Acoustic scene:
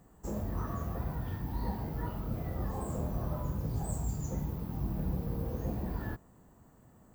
residential area